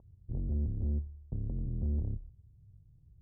90 Subatomik Bassline 07
fresh rumblin basslines-good for lofi hiphop
atomic, bassline, series, electro, free, grungy, loop, hiphop, sound